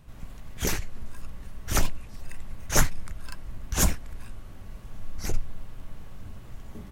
Swoosh noises being made by dragging metal quickly across surfaces